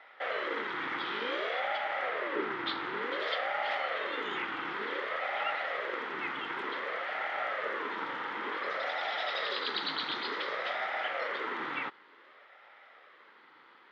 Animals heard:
Gray Catbird, Red-winged Blackbird, Swamp Sparrow